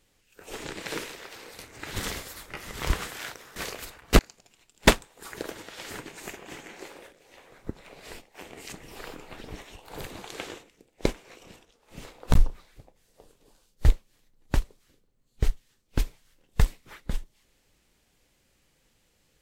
me playing with and unzipping a woven nylon bag(at least i think its nylon). i unzip and zip the bag a few times in this sound. this was recorded at my desk.